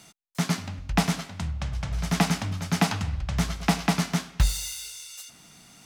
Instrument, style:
drum kit, soul